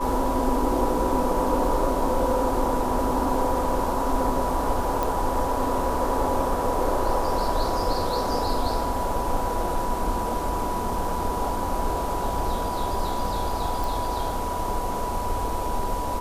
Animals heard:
Common Yellowthroat, Ovenbird